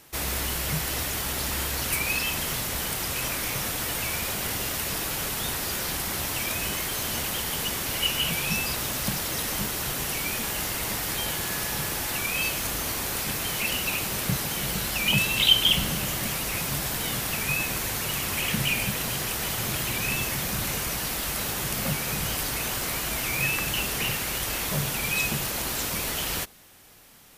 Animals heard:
Blue-naped Mousebird, Common Bulbul